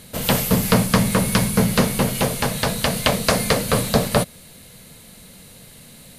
Bootje bikken 1
Two friends are removing the rust from an iron boat with a hammer and a kind of sanding machine. I'm approaching them with my Edirol R-09 recording the noise they make.
nature, field-recording, noise, tools, machine, percussive, work